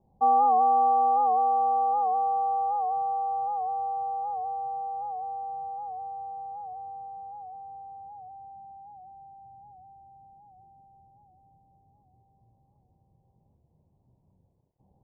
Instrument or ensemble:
tubular bells